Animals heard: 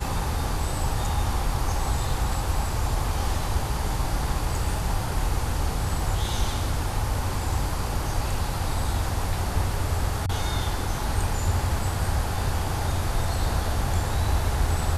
unidentified bird